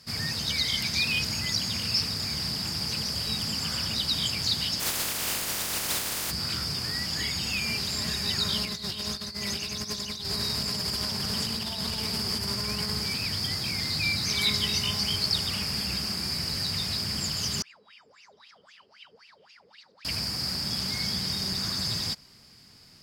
20210625.summer.twilight
Peaceful nature ambiance in a forested, rural area in N Spain, with many birds calling, crickets chirping, and some occasional bee buzzing. Recorded near Perapertú (Palencia Province, N Spain) using a matched Stereo Pair (Clippy XLR, by FEL Communications Ltd) into Sound Devices Mixpre-3.